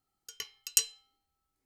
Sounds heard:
dishes and pots and pans, domestic sounds and home sounds